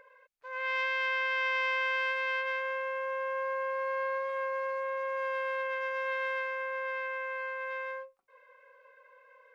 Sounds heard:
trumpet, brass instrument, musical instrument, music